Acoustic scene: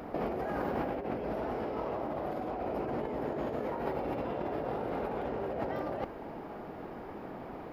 crowded indoor